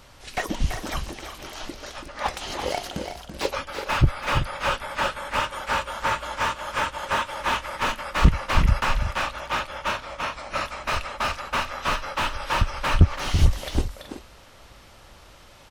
This is my Old Victorian Bulldogge Ruby panting after playing outside. She loves to run and gets winded! We would love to know how you use the sound. It was recorded with an Olympus Digital Voice Recorder VN-6200PC
dog, slobber, bulldog, breathe